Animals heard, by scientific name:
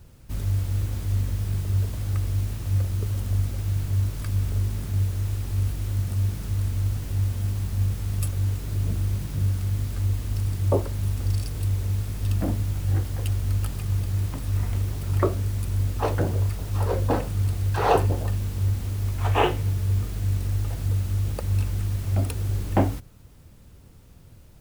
Ephippigerida areolaria